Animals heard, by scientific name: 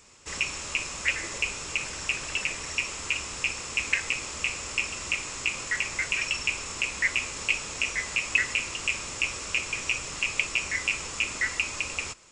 Boana bischoffi, Sphaenorhynchus surdus